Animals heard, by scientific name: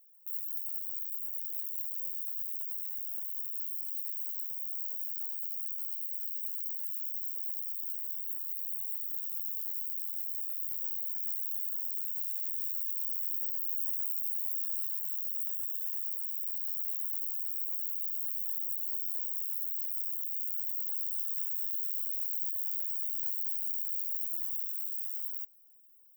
Roeseliana roeselii